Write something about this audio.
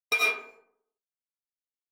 Large square metal road sign struck into the edge with a 2' piece of metal electrical conduit. Low frequencies come from the sign, high frequencies from the metal conduit. The sort of sound you might hear in "Stomp".